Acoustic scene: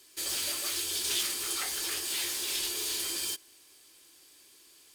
restroom